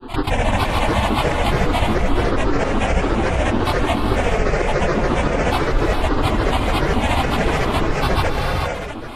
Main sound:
fan